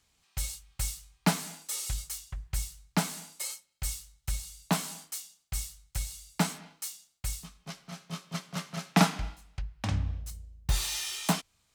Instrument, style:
drum kit, rock